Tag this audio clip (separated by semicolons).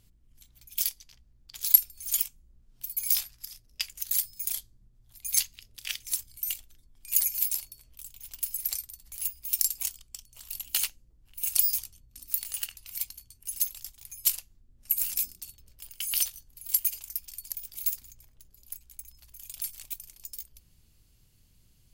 keys; different